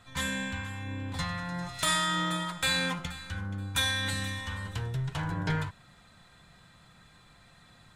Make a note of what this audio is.
acoustic guitar with fab filter in ableton live
this is the same acoustic guitar but processed in ableton and with fab filter saturn